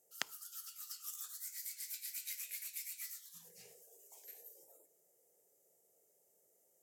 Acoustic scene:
restroom